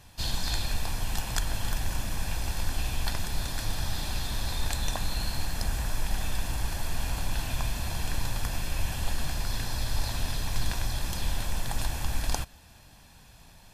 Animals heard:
Black-throated Blue Warbler, Ovenbird